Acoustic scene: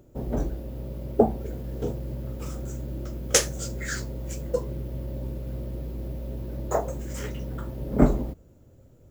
kitchen